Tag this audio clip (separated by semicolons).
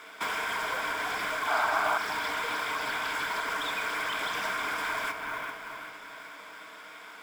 field-recording; nature; stream; water